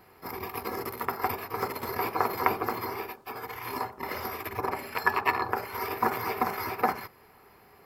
Simple recording of a Pestle and mortar grinding salt for those who don't have access to one or the equipment used for recording them.
coffee, field-recording, grind, grinder, grinding, machine, mill, mortar, noise, Pestle, Pestle-and-mortar, salt